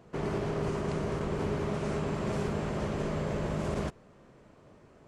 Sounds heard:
bus, motor vehicle (road), vehicle